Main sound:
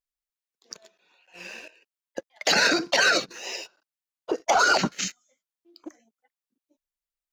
cough